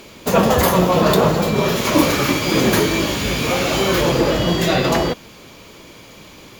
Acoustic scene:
cafe